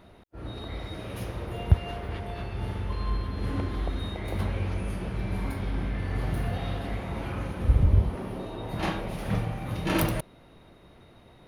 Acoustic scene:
elevator